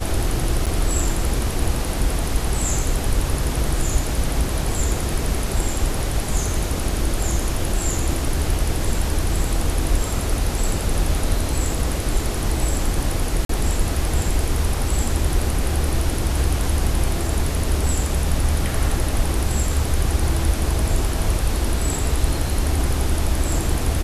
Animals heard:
unidentified bird